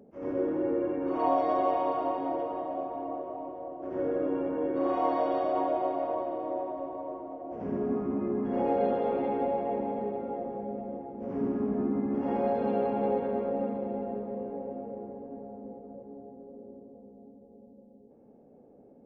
Ice Giant Sneezing Fit
A luscious pad/atmosphere perfect for use in soundtrack/scoring, chillwave, liquid funk, dnb, house/progressive, breakbeats, trance, rnb, indie, synthpop, electro, ambient, IDM, downtempo etc.
long, melodic, progressive, evolving, wide, pad, 130-bpm, luscious, effects, dreamy, liquid, soundscape, expansive, house, ambience, morphing, atmosphere, reverb, 130